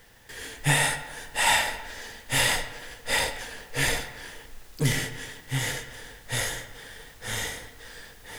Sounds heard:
human voice, breathing, respiratory sounds